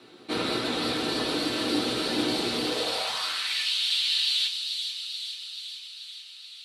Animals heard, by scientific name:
Neocicada hieroglyphica